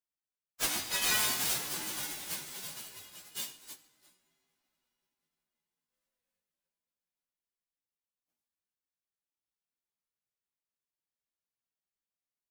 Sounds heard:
shatter, glass